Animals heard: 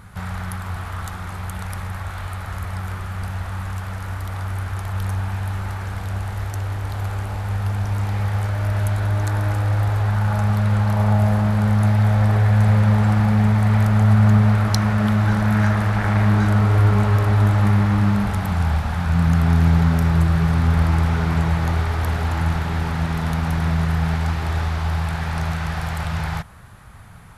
American Crow